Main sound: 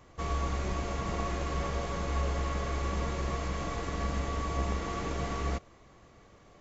fan